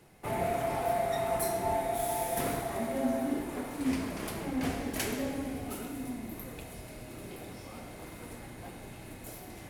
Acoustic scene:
subway station